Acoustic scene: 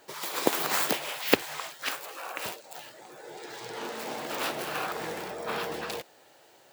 elevator